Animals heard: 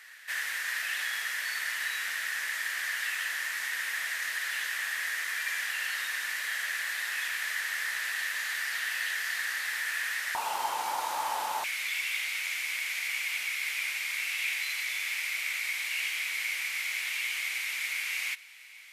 Hermit Thrush, Ovenbird, Red-eyed Vireo